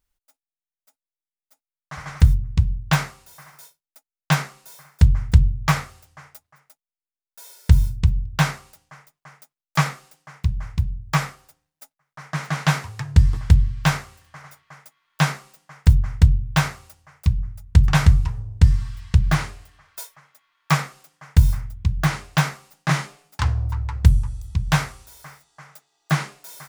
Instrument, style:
drum kit, rock